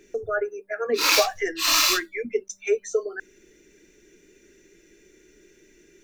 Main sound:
sniff